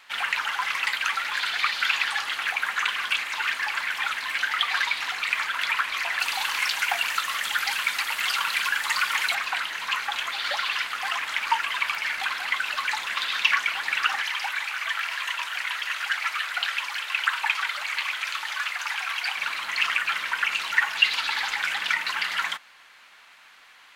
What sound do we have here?
A stereo field-recording of a wooded mountain stream.